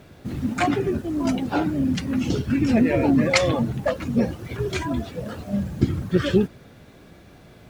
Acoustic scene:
residential area